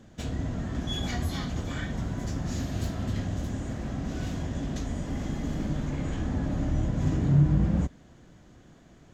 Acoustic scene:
bus